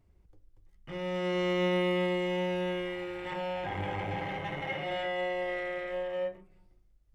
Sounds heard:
bowed string instrument, musical instrument, music